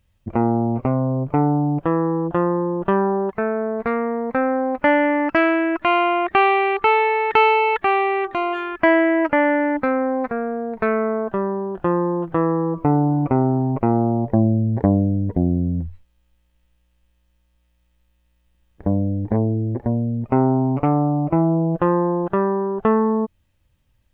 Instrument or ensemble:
electric guitar